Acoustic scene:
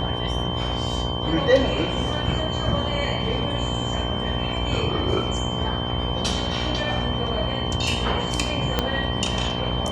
restaurant